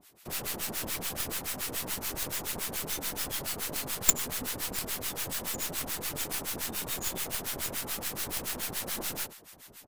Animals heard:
Mouse-colored Penduline-Tit